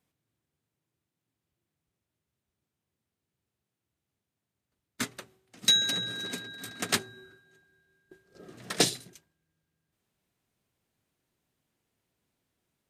caja registradora
open and close a cash register
cash, money, register